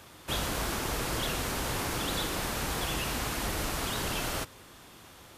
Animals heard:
Red-eyed Vireo